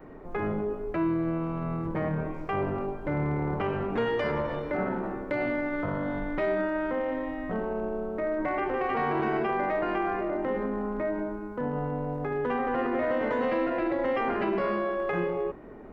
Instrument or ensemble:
solo piano